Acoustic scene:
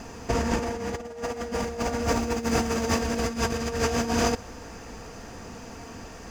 subway station